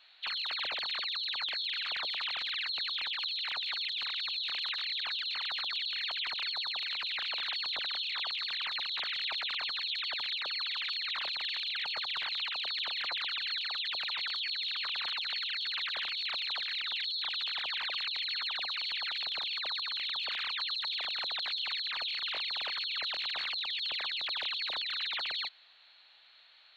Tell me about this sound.
fast whistlers
testing new generator. this one seems to imitate geomagmetic whistlers.
experimental, drone